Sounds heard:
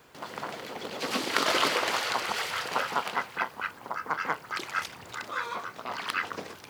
water, bird, fowl, wild animals, animal, livestock and farm animals and working animals